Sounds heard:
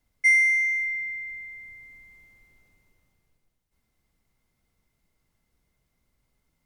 marimba and xylophone, mallet percussion, percussion, musical instrument, music